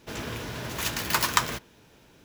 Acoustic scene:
kitchen